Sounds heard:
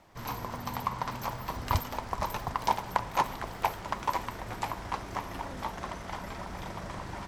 livestock and farm animals and working animals, animal